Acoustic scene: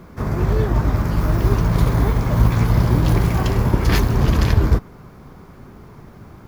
residential area